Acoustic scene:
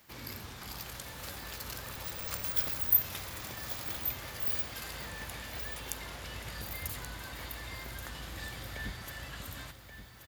street